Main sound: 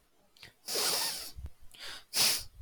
sniff